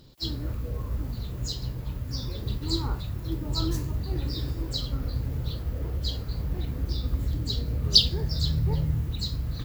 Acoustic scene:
park